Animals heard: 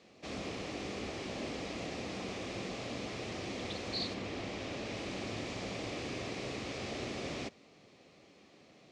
Eastern Wood-Pewee